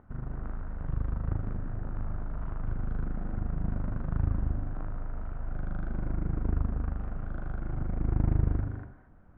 vibrations plastic
Running a muscle massage gun over a plastic bag on a carpet. I don't know who would use this, but I find the sound quite pleasing.
plastic, buzz, vibrations, mechanical, massage, machine, stereo, vibrator